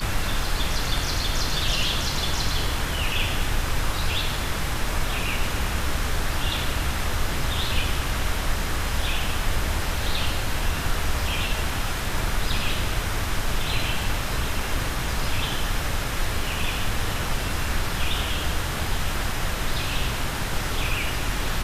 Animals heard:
Ovenbird, Red-eyed Vireo